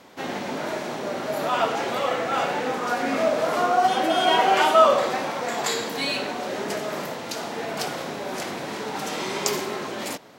workers cuban alley +bandsaw
Group of cuban men working in an alley-like street in old Havana, recorded from 100m away. bandsaw heard frequently, resonating off buildings.
alley, bandsaw, construction, crowd, cuba, echo, walla, workers